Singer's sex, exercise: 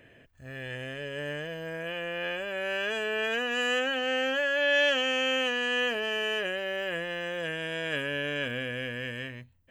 male, scales